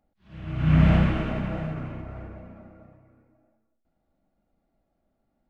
Mailinbox2017-love from her
System or Application Message or Notification
inbox, long, mail, psychedelic, science-fiction, smooth, unobtrusive